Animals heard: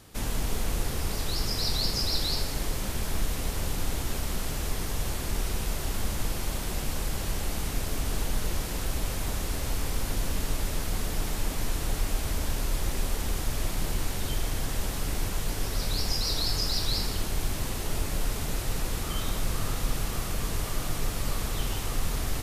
American Crow, Blue-headed Vireo, Common Yellowthroat